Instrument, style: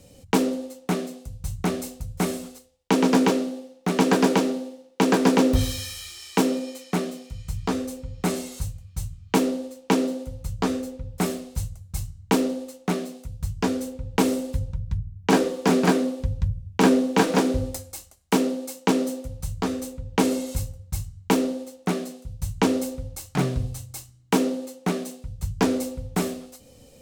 drum kit, funk